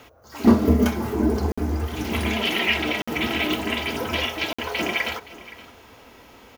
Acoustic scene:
restroom